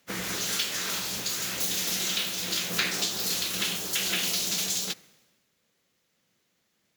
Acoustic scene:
restroom